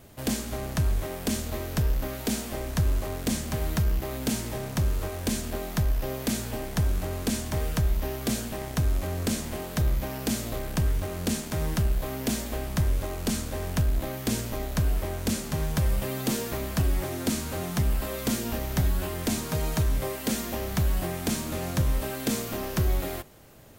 Heavy electronic loop. Created within Logic Pro X. Bass is the Eighties Poly Synth with a phaser on it.
bass, eighties, electronic, hard, heavy, loop, loops, mean, modulated, music, piano, processed, synth, synthesizer